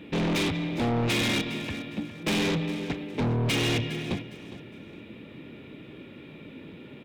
You Should Get That Checked
This is from a collection of my guitar riffs that I processed with a vinyl simulator.This was part of a loop library I composed for Acid but they were bought out by Sony-leaving the project on the shelf.